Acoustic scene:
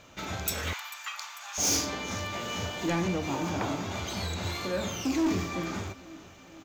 restaurant